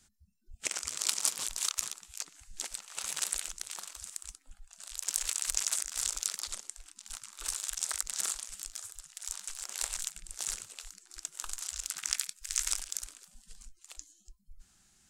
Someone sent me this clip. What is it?
step on fallen-leaf
some step or fallen leaf
fallen-leaf, flatten, step